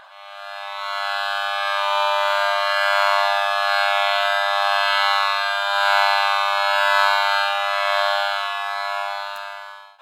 jsyd materialize
Synthesized version of a materialize sound effect used in the 1960s star trek show. I analyzed a recording of the original sound and then synthesized a facsimile using my own JSyd software.
materialize, trek, jsyd, startrek, syd